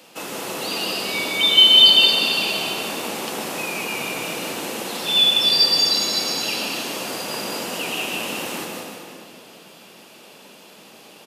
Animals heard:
Black-throated Green Warbler, Hermit Thrush, Red-eyed Vireo, Tufted Titmouse